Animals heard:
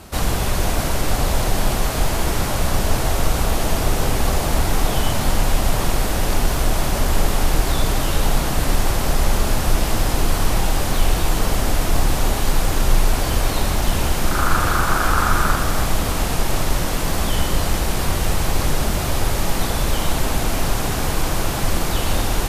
Blue-headed Vireo, Hairy Woodpecker